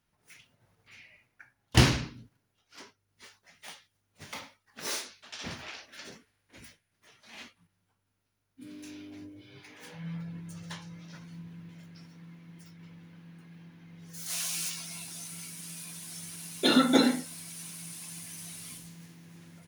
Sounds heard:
footsteps, microwave, running water, window open close